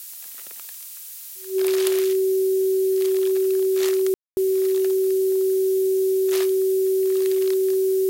Bag of Chips
bag, Crunch, fastener, plastic, zip, Zipper